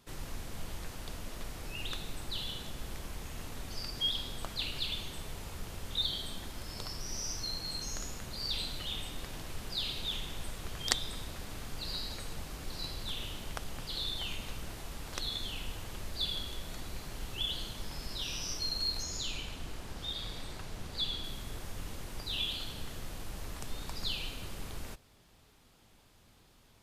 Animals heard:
Black-throated Green Warbler, Blue-headed Vireo, Hermit Thrush